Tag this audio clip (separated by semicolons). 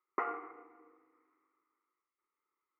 ambient; drum; field-recording; fx; hit; industrial; metal; percussion